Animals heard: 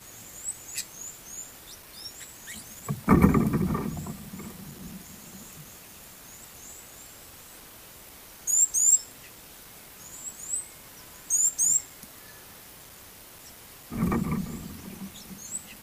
Red-cheeked Cordonbleu